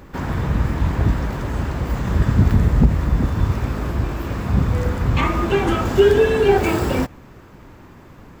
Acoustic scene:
street